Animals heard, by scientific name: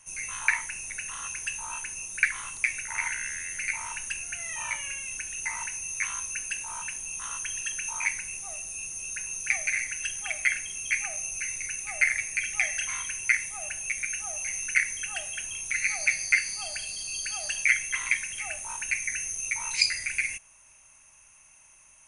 Dendropsophus minutus, Elachistocleis matogrosso, Leptodactylus podicipinus, Physalaemus albonotatus, Physalaemus cuvieri, Pithecopus azureus, Scinax fuscovarius